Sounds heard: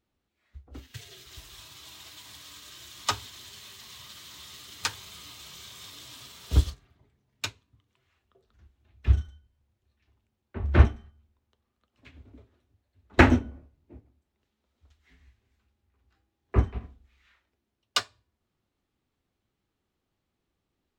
light switch, running water, wardrobe drawer open close